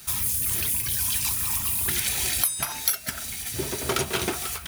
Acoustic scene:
kitchen